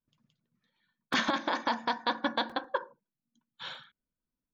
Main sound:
laughter